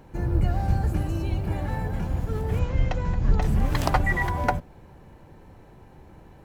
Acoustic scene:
car